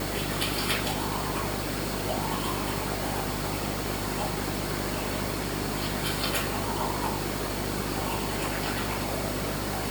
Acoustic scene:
restroom